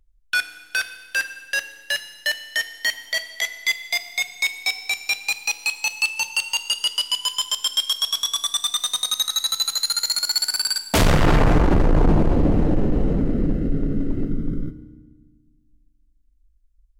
Countdown-Boom
ticking bomb-like countdown until it booms!!!